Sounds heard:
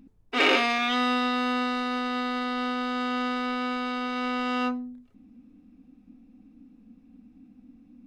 bowed string instrument, musical instrument, music